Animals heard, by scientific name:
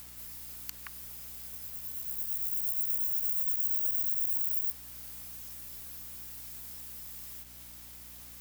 Chorthippus bornhalmi